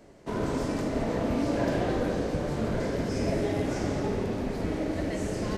Crowd Walla, Rijksmusem, Amsterdam, NL
Couple of separate recordings in one file, museum goers admiring Rembrandt and the like...
atrium, chatter, crowd, hall, indistinct, murmur, murmuring, museum, people, reverb, rhubarb, walla